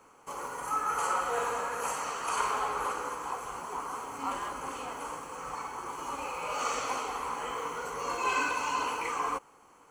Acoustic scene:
subway station